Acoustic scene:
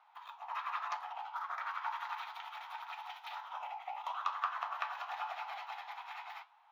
restroom